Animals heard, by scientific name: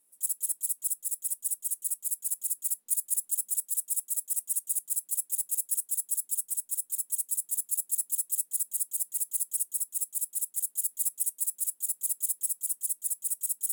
Liara magna